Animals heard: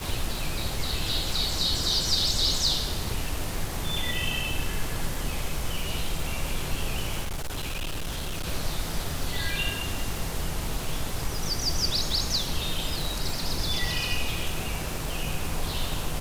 American Robin, Black-throated Blue Warbler, Chestnut-sided Warbler, Ovenbird, Red-eyed Vireo, Wood Thrush